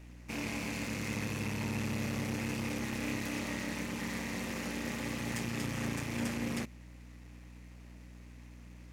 Old soviet washing machine "Сибирь-2" ("Siberia-2") whiring. Short version. Time ofthe wringing controlled by mechanical timer. This is short action, but user can set timer to 3 minutes maximum.